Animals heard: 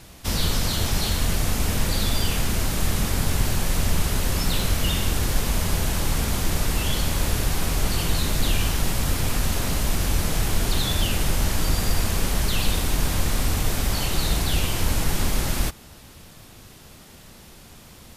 Black-throated Green Warbler, Blue-headed Vireo, Ovenbird